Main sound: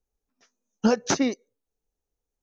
sneeze